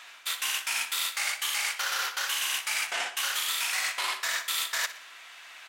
robot rhythm
robot sound machine recorded and processed with vst and keyboard
artificial, electromechanics, electronics, fantasy, industrial, machine, machinery, mechanical, robot, robotics, science-fiction, sci-fi